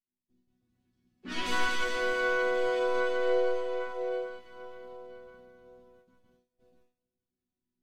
shofar blast medium length two tone
this is a medium length two-tone shofar blast
Jewish, shofar, trumpet